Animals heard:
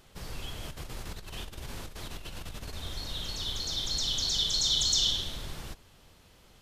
Ovenbird, Red-eyed Vireo